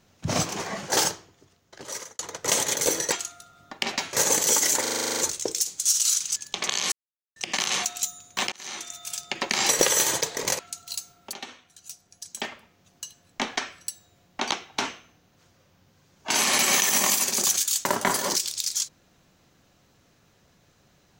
Drawer silverware forks and spoons
fork, spoons, cutlery, metal, drawer, forks, knife, spoon, silverware, kitchen